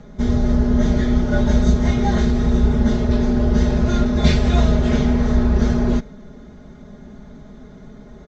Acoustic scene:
bus